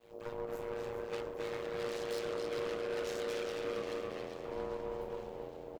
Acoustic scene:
elevator